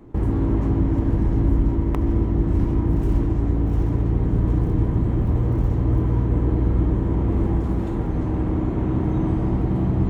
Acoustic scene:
bus